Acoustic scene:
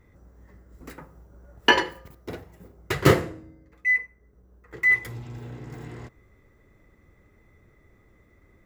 kitchen